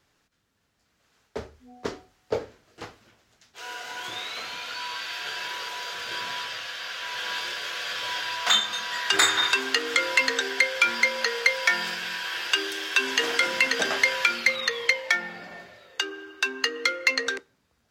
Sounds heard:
footsteps, phone ringing, vacuum cleaner